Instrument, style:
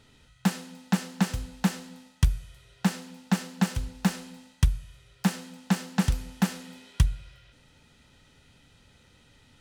drum kit, rock